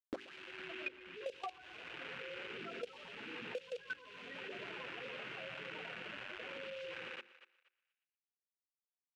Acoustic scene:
bus